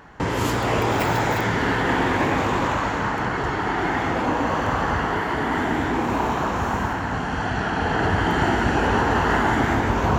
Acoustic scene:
street